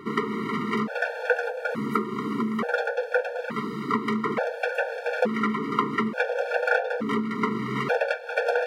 Raindrops on window sill 5 (close)
raindrops, weather, dripping, nature, ambience, windowsill, raining, drip, drops, droplets, wet, water, Rain